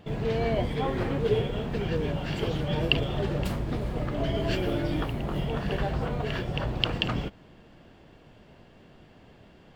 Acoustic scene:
crowded indoor